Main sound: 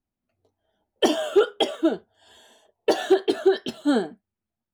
cough